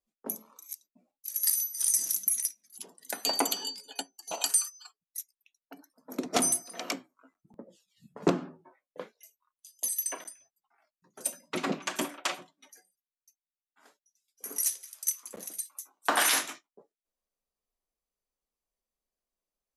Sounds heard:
door open close, footsteps, keychain